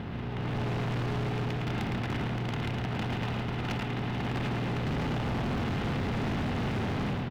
cassette open
Unwrapping a shrink wrapped cassette.
packaging, cellophane, unwrapping, plastic, crinkle, cassette